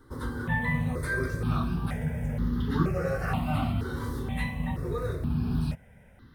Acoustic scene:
crowded indoor